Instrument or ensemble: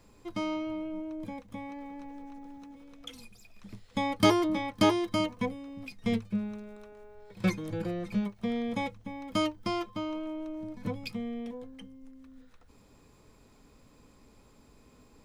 acoustic guitar